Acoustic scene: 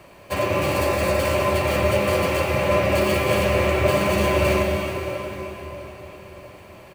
restroom